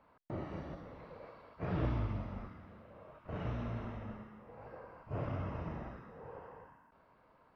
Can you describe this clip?
beast panting
this is the second of two FX i've posted of the Beast I used for Beauty and the Beast in our theatre. I was having a terrible time finding a good sound so I just pitch shifted my own voice down an octave. This is the second where the beast is panting just before his second entrance. The other one is 3 growls (and one meow) of the beast.
enjoy.
kp
beast, creature